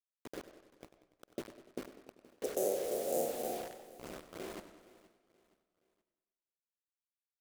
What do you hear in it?
Nauloja irrotetaan laudasta / Rusty nails, removing nails from boards in a room, creaking and squeaking, interior
Ruosteisia nauloja irrotetaan laudoista huonetilassa, narinaa, narahtelua ja kirskumista. Sisä.
Paikka/Place: Suomi / Finland / Vihti, Ojakkala
Aika/Date: 18.03.1997
Board, Tehosteet, Creak, Finnish-Broadcasting-Company, Narista, Irrottaa, Irti, Yle, Squeak, Lauta, Yleisradio, Wood, Interior, Naula, Soundfx, Nail, Puu, Suomi, Irrotus, Vinkua